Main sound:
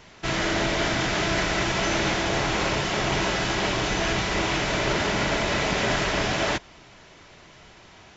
fan